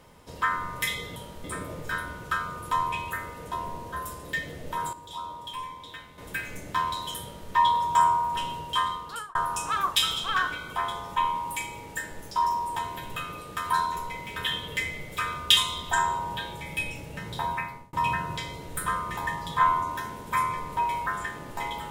Suikinkutsu at Enko-ji
Suikinkutsu (Japanese sound/water-based garden ornament) in the Zen garden at Enko-ji in Kyoto, Japan. Recorded January 2014.